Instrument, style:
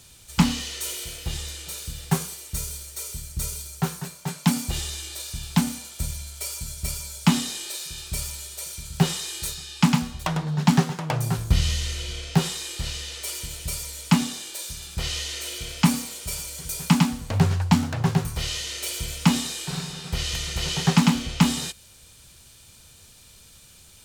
drum kit, hiphop